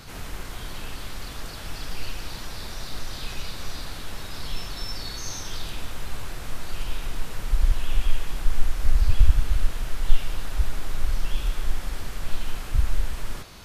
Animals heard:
Black-throated Green Warbler, Ovenbird, Red-eyed Vireo